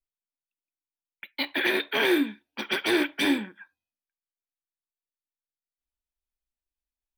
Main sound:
throat clearing